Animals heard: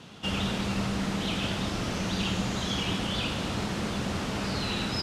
Black-throated Blue Warbler, Northern Parula, Red-eyed Vireo